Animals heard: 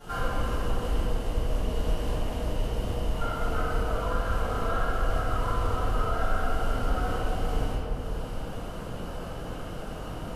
Canada Goose